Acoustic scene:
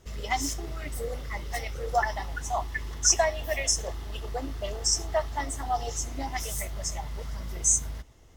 car